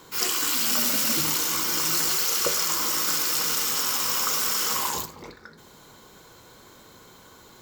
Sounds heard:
running water